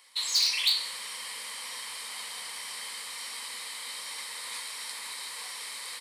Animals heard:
Cabanis's Wren